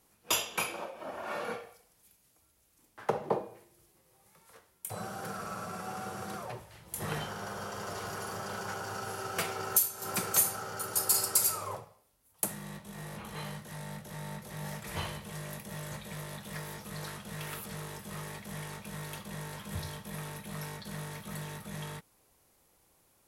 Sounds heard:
coffee machine, cutlery dishes, wardrobe drawer open close